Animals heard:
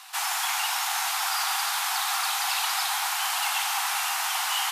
American Robin, Ovenbird